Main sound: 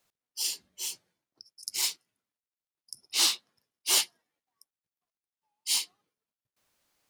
sniff